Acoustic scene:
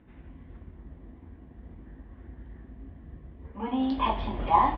elevator